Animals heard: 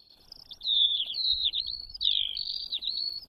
Eurasian Skylark